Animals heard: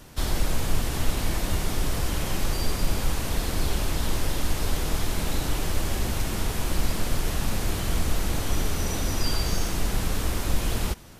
Black-throated Green Warbler, Ovenbird